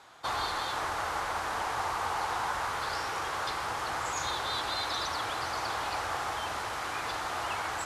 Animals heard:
Black-capped Chickadee